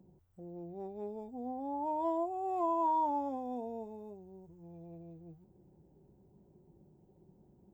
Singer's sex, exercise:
male, scales